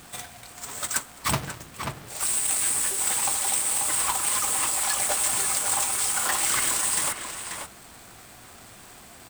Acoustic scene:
kitchen